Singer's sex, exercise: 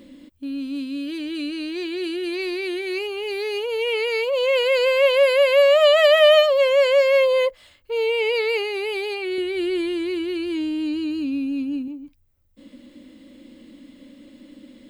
female, scales